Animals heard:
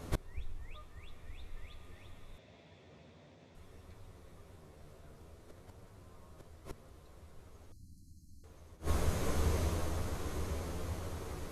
Canada Goose, Northern Cardinal